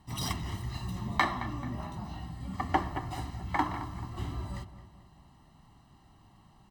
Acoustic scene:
restaurant